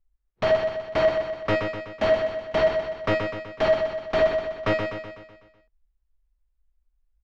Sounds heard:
keyboard (musical), musical instrument, music